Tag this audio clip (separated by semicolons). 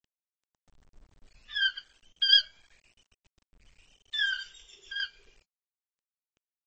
bird; chesnut; field-recording; mandibled; soundbytez; toucancleaned; tropical